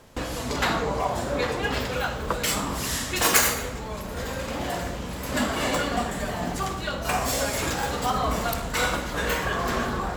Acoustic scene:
restaurant